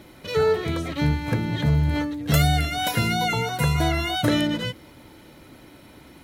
Campfire song
Zoom H2N Field Recording of acoustic performance around campfire in Clearwater, Manitoba.